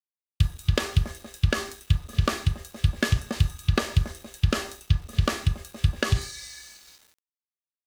DayvFunk with Ride
this is a funky old-school breakbeat inspired by the amen break and other such beats. Created with Reason 4.0 and the Reason Drumkits 2.0. this is the version with the ride instead of the hihat.
amen, breakbeat, drumnbass, funky, jungle, old-school